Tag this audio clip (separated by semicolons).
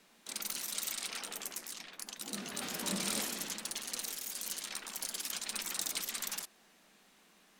distorted; weird